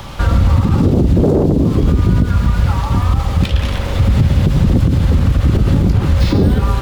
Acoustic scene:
street